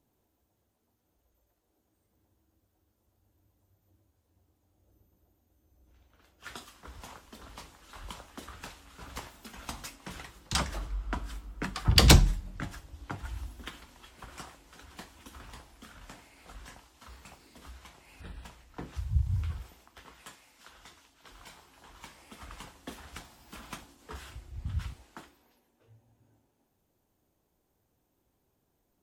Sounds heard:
door open close, footsteps